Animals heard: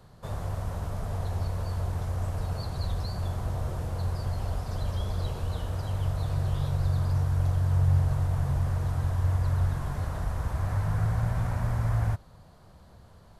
House Finch